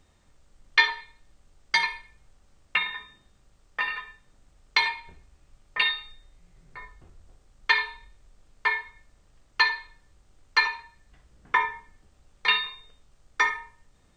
golpeando cosas metalicas
Golpe de metal contra metal
Audio-Technica, diseo, dmi, estudio, golpe, interactivos, medios, metal